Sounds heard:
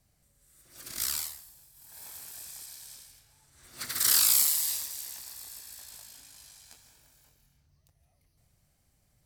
fireworks, explosion